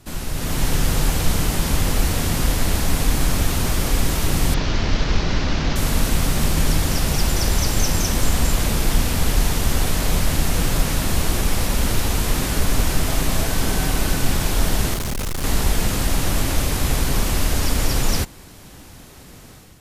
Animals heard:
Blackburnian Warbler